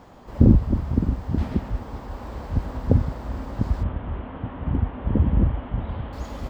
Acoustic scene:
residential area